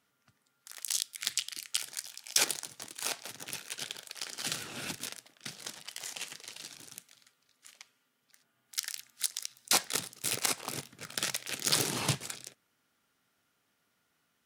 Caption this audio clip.
Opening cheese slice packet
Opening an individual slice of cheese
cheese, open, plastic, peel, packet